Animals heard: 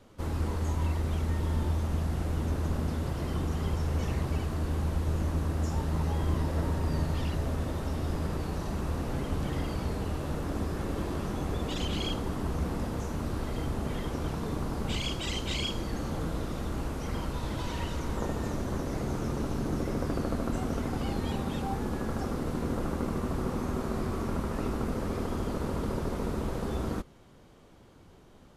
Crimson-fronted Parakeet